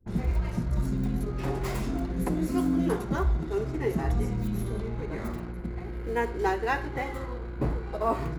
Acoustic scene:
restaurant